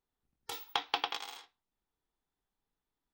short, coin dropped on table.